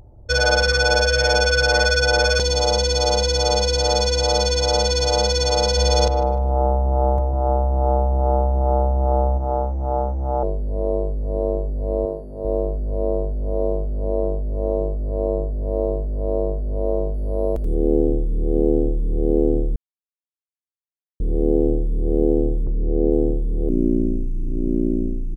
A member of The Star Federation is brain scanned to secure he isn't a infiltrated vulcan spy. Only one is accepted in the Enterprice crew: Spock.
Galaxy, scanning, Federation, Star, memory, brain, SPACE